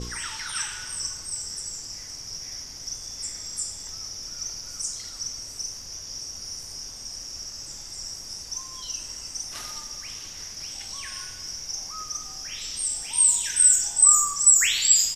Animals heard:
Collared Trogon, Gray Antbird, Screaming Piha, Thrush-like Wren